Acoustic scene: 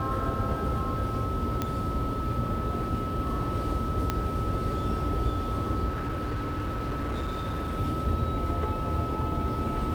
subway station